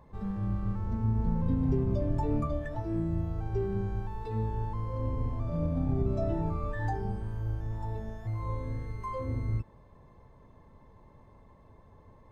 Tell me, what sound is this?
psc puredata toii